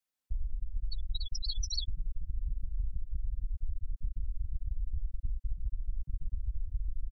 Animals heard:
American Crow, Ovenbird, Unknown